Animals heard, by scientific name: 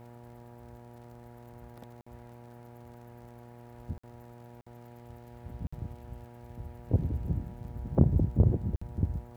Tettigettalna argentata